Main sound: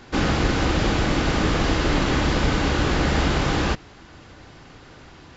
valve